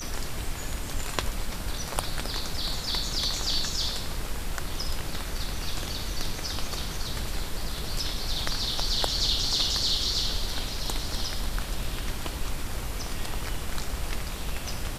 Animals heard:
Blackburnian Warbler, Eastern Chipmunk, Ovenbird, Red-eyed Vireo, Wood Thrush